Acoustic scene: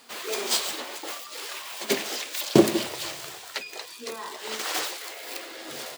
elevator